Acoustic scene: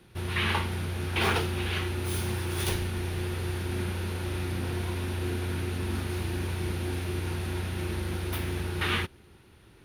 restroom